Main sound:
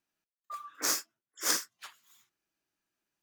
sniff